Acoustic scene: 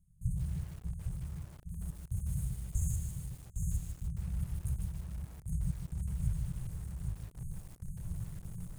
park